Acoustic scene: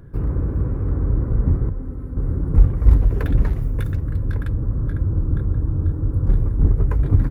car